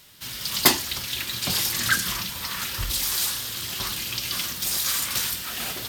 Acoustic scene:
kitchen